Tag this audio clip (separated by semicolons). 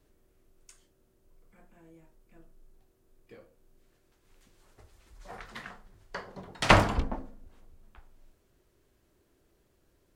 horror-effects; horror; slam; door